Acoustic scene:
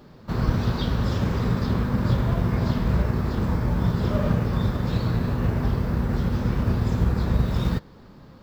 residential area